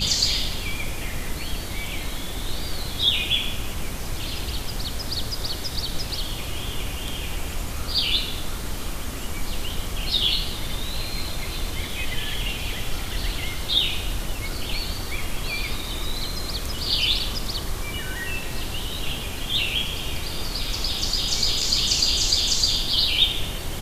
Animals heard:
Eastern Wood pewee, Ovenbird, Red-eyed Vireo, Rose-breasted Grosbeak, Veery, Wood Thrush